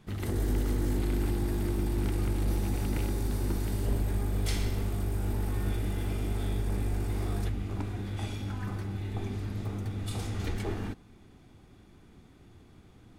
Vending Coffe Machine
Buying a coffee in a vending machine.
UPF-CS14, campus-upf, coins, field-recording